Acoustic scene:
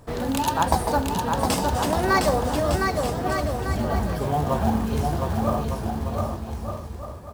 restaurant